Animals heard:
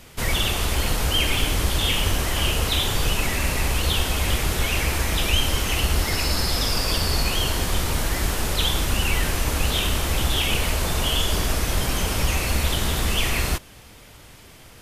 American Robin, Hermit Warbler, Orange-crowned Warbler